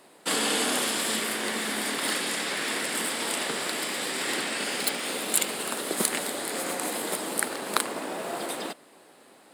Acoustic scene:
residential area